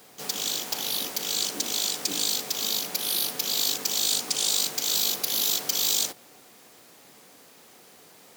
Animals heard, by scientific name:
Chorthippus mollis